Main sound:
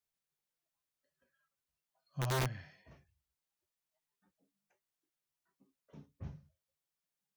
sigh